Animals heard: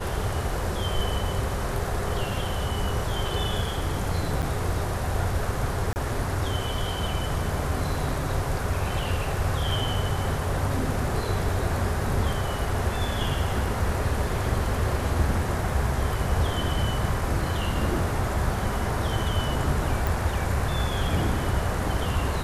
Red-winged Blackbird